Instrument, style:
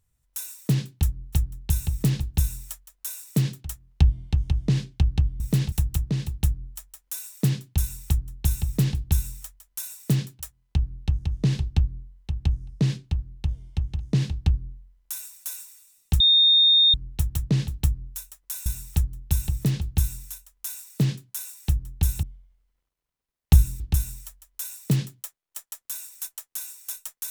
drum kit, hiphop